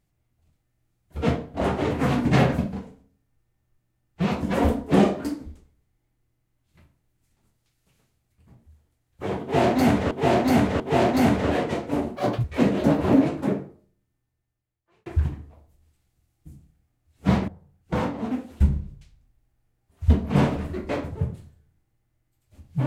Feet rubbing the bottom of the bathtub making squeaks no water in the tub